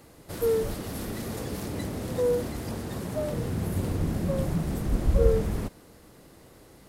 Fire-bellied toads in a windy spring day
A windy day in April. Fire-bellied toads (Bombina bombina) and common spadefoot toads (Pelobates fuscus) mate calling sounds around.
fire-bellied, frog, toad, windy